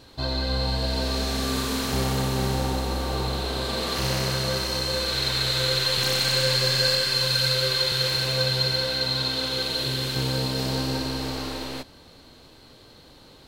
8 ca pads
suspense intense drama
atmo, horror, soundscape, white-noise, general-noise, ambiance, fi, sci-fi, atmospheric, sci, city, score, background-sound, atmos, ambient, music, ambience, atmosphere, amb